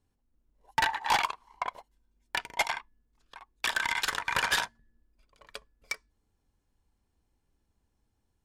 Wooden drink coasters being dropped together.